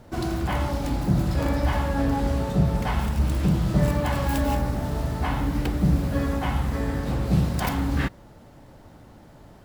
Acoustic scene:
restaurant